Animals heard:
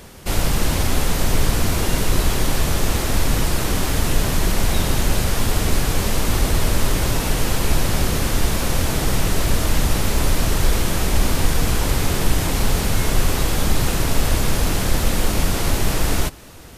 Hermit Thrush